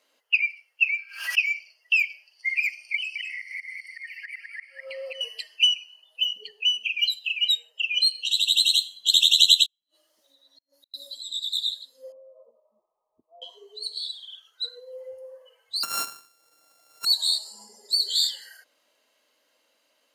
A clean recording of a single bird with a delightful song chirping. An occasional other bird or two joins in. Also a morning dove can be heard softly once or twice.